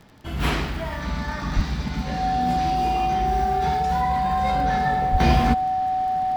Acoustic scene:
restaurant